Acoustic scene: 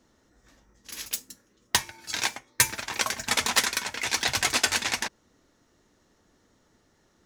kitchen